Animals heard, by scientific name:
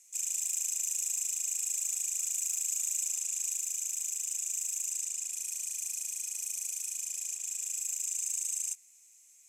Mecopoda elongata